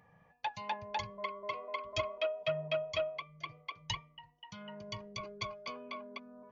playing with a box micro contact